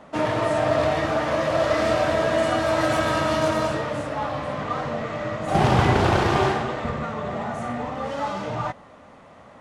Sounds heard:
race car and auto racing, car, motor vehicle (road), vehicle